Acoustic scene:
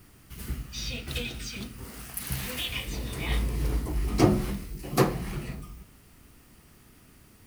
elevator